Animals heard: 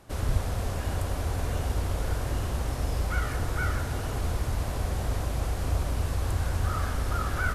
American Crow